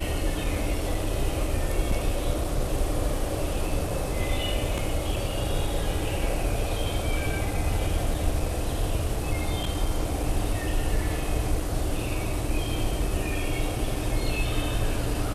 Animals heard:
Wood Thrush